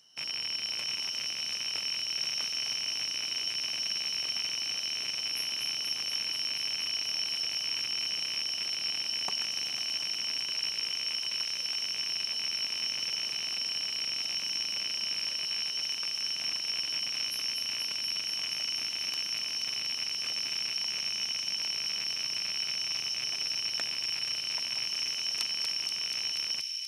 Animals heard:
White-eared Ground-Sparrow